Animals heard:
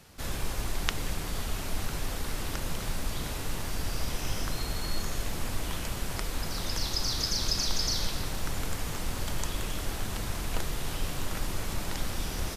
Black-throated Green Warbler, Ovenbird, Red-eyed Vireo